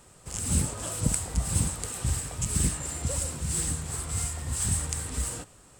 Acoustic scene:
residential area